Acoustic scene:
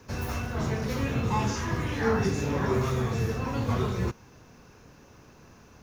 crowded indoor